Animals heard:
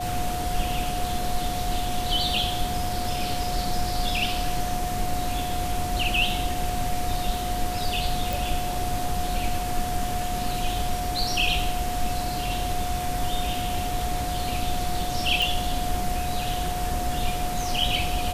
Ovenbird, Red-eyed Vireo